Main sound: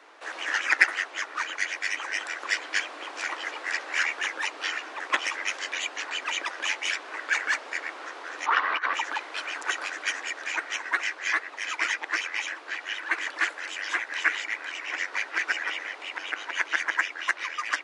laughter